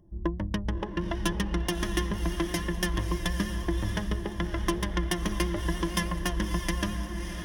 Loop created using Lokomotive VST from Arketype Instruments.